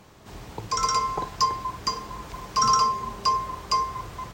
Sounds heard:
phone ringing